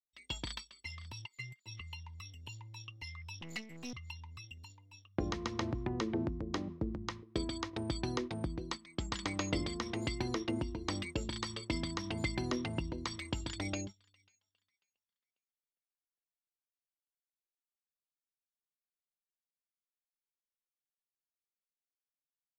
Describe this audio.
Exp MentalShort
Created using Garageband. Mixed up with various instruments.
Short, Experimental, Ambient